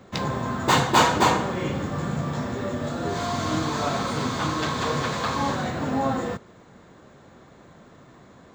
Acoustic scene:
cafe